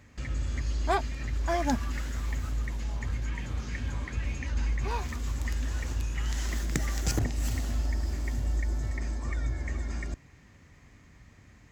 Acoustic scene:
car